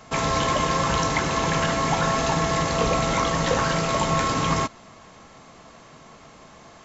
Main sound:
pump